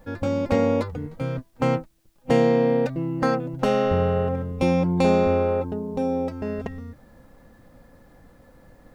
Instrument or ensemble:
acoustic guitar